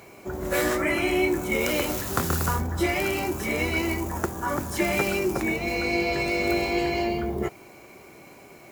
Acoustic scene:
car